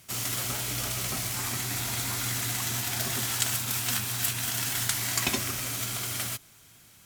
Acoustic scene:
kitchen